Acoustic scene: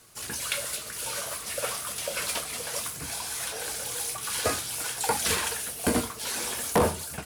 kitchen